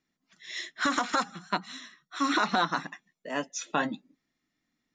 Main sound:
laughter